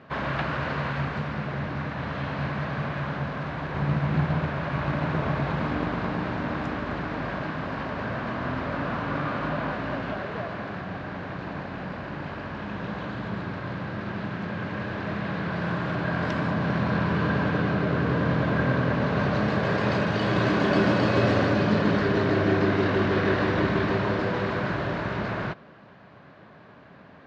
Old cars passing by in a crusing run.